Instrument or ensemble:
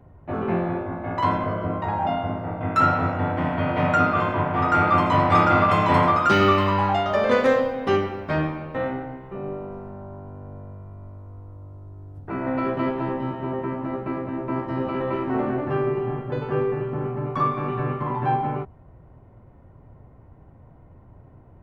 solo piano